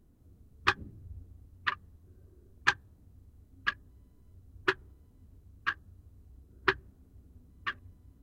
Clock in Room
Indoor, Room, Clock, Ambiance, Movie, Field, Field-recording, Noise, House